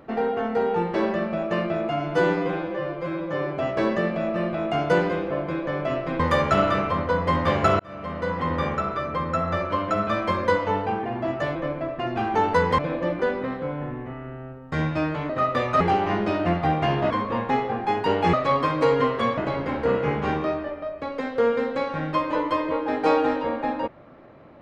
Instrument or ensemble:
solo piano